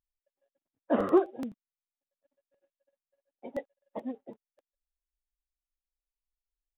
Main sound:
throat clearing